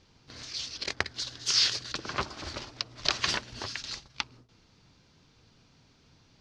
page peel 01
changing sheets
zmiana arkuszy
przekładanie kartek